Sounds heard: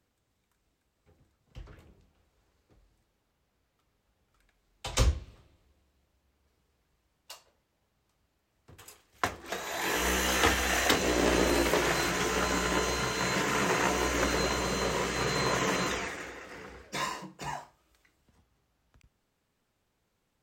door open close, light switch, vacuum cleaner